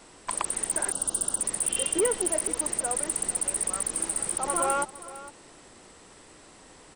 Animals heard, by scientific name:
Decticus albifrons